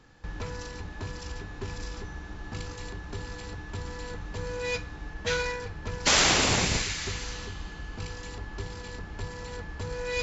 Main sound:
slide rail